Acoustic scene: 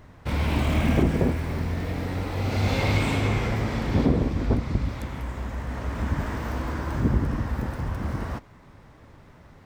street